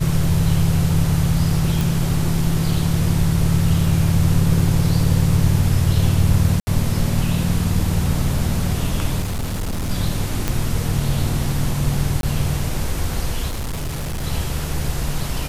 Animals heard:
Red-eyed Vireo